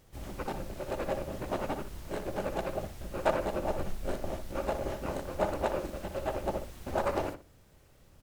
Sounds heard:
writing, domestic sounds and home sounds